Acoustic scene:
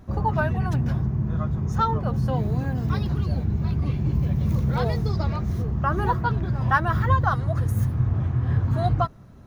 car